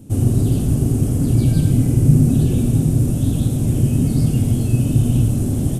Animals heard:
Red-eyed Vireo, Wood Thrush